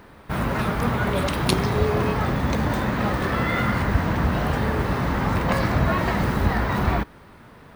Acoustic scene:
residential area